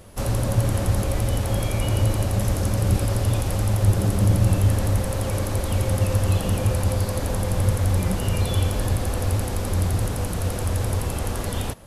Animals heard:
Wood Thrush